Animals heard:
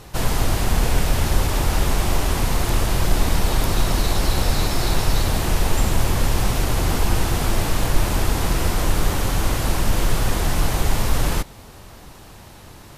Ovenbird